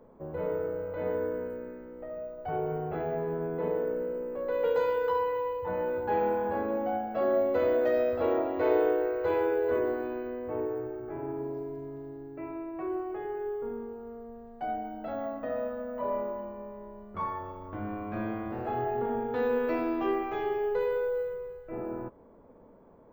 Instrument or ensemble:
solo piano